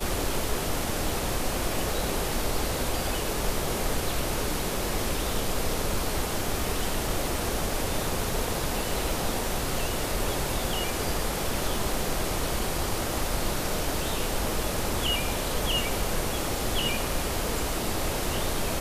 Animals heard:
American Robin, Pacific-slope Flycatcher